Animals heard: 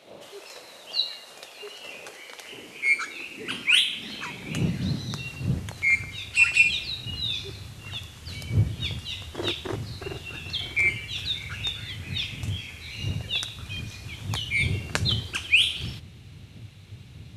Hawaii Amakihi, Iiwi, Red-billed Leiothrix